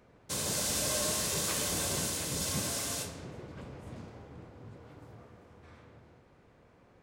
Atmo Paris Subway
A walk into a Paris metro-ride in Mid Side Stereo.
subway, platform, tube, arrival, announcement, railway, train, France, underground, metro, Paris, rail, departing, departure, doors-closing, station, field-recording